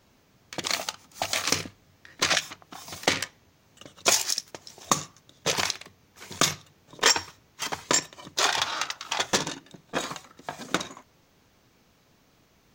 Opening and Closing Small Plastic Drawers with small components 2
Opening and Closing Small Plastic Drawers with small components
Drawers, Opening, small, components, Closing